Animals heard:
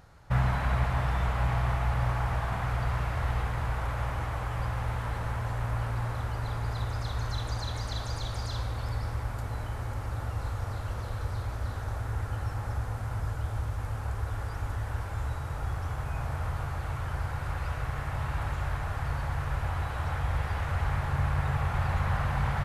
Black-capped Chickadee, Ovenbird